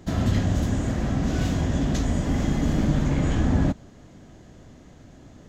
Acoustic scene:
bus